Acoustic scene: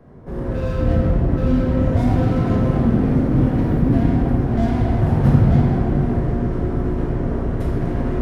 subway